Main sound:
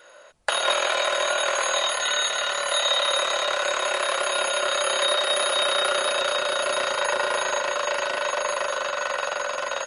alarm